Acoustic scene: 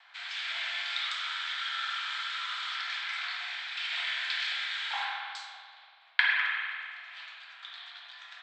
restroom